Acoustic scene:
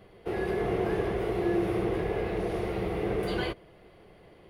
subway